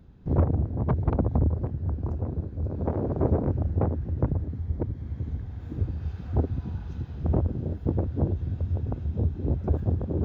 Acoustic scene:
street